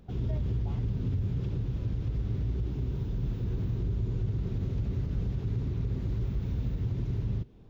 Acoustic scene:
car